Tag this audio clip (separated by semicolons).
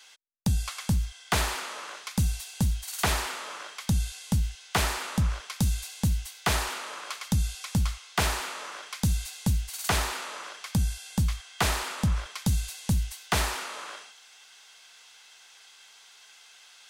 140; beat; bpm; drum; Dubstep; free; good; loop; mastering; mix; quality